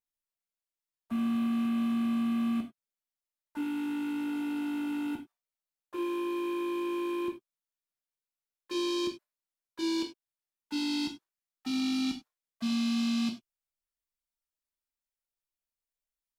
Subosc+Saro 023
Another set of monotron dirty beeps. Processed by a virtual signal chain. The sound is not completly stable and there is some texture to each beep.
The headphones output from the monotron was fed into the mic input on my laptop soundcard. The sound was frequency split with the lower frequencies triggering a Tracker (free VST effect from mda @ smartelectronix, tuned as a suboscillator).
I think for this one also the higher frequencies were fed to Saro (a free VST amp sim by antti @ smartelectronix).
antti, beep, bleep, distortion, electronic, korg, mda, monotron-duo, overdrive, saro, smartelectronix, tracker